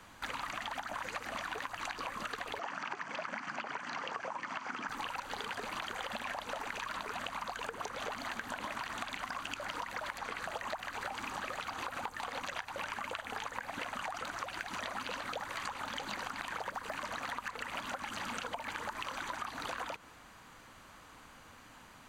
babling from a small water stream. Recorded at the tiny village of Peñalba de Santiago ( León province, NW Spain) using two Primo EM172 capsules, FEL Microphone Amplifier BMA2, PCM-M10 recorder